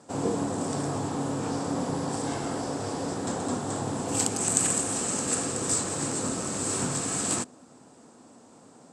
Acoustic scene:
elevator